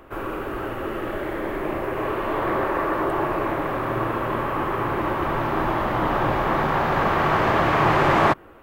Cars and trucks passing on a highway - stereo recording
Recorded in 2002
Tascam DAT DA-P1 recorder + Senheiser MKH40 microphones
Cars, trucks, highway